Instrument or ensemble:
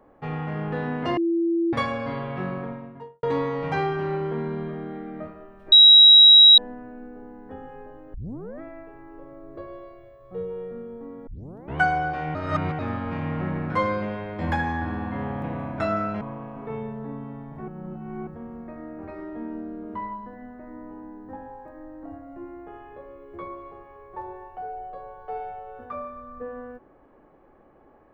solo piano